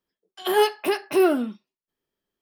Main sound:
throat clearing